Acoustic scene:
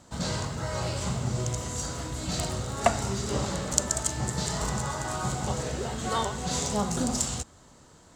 restaurant